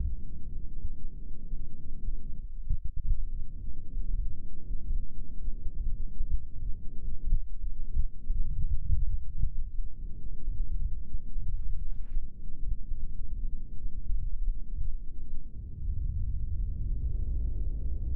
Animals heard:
Hawaii Amakihi